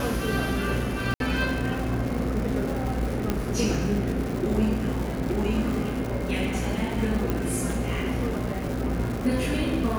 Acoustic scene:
subway station